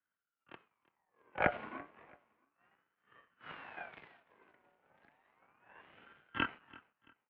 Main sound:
pig oink